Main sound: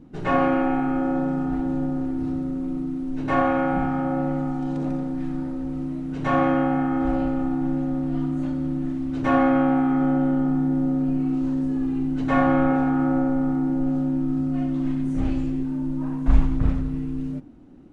bell